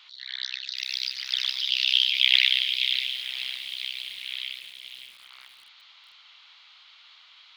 alien bug sound
alien, synth, insect, fx, bug